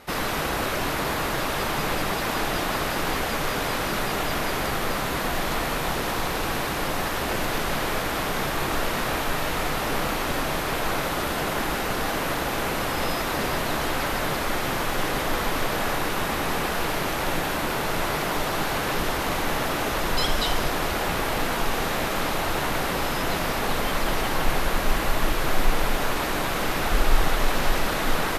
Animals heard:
American Pipit, White-crowned Sparrow